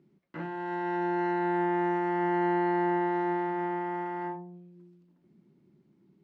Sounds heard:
bowed string instrument, musical instrument, music